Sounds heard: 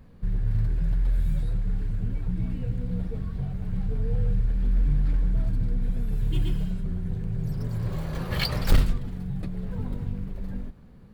vehicle